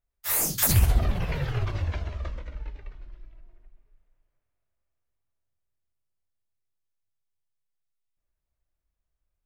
Plasma cannon shot 1-1(3lrs,mltprcssng)
The sound of a sci-fi plasma cannon shot. Enjoy it. If it does not bother you, share links to your work where this sound was used.